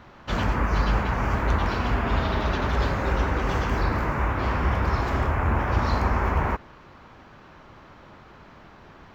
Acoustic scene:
residential area